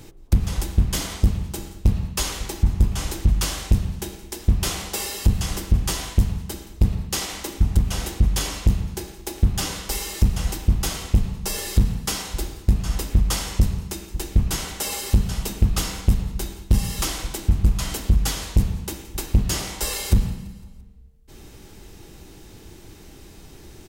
mLoops #11 97 BPM
A bunch of drum loops mixed with compression and EQ. Good for Hip-Hop.
150, Acoustic, BPM, Beats, Compressed, Drum, EQ, Electronic, Hip, Hop, Loop, Snickerdoodle, mLoops